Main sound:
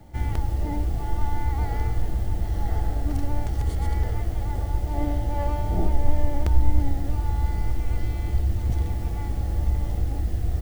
mosquito